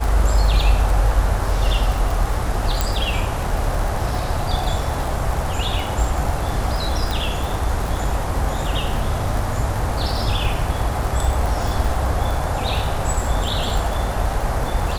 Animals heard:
Black-capped Chickadee, Red-eyed Vireo